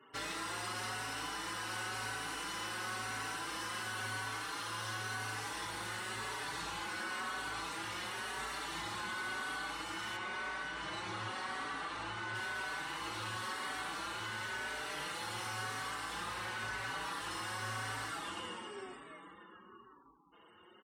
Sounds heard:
vacuum cleaner